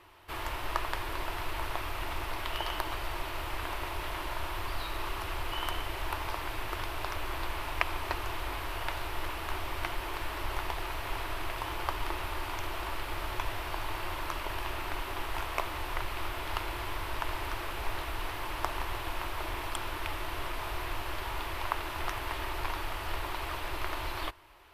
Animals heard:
Black-throated Green Warbler, Blue-headed Vireo, Unknown